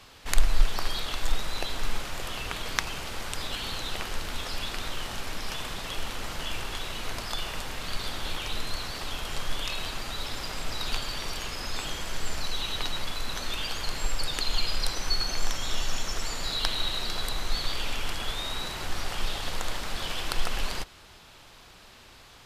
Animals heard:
Eastern Wood pewee, Red-eyed Vireo, Winter Wren